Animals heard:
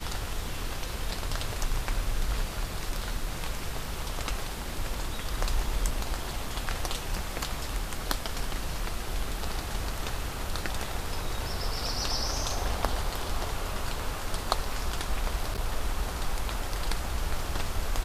Black-throated Blue Warbler